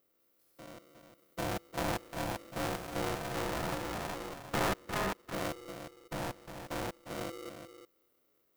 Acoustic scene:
kitchen